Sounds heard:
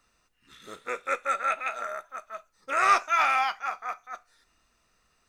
laughter, human voice